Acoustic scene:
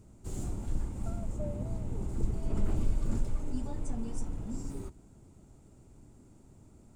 bus